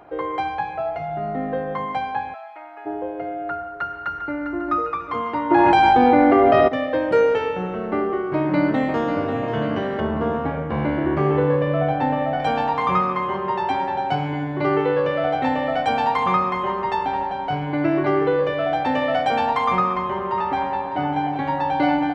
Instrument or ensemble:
solo piano